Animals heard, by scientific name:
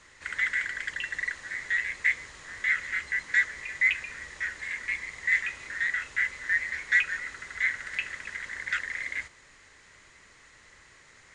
Boana bischoffi, Sphaenorhynchus surdus